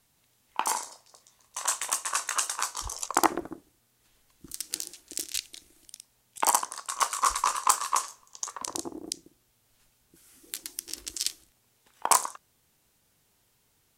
shaking dice in a cup, high quality
dice, playing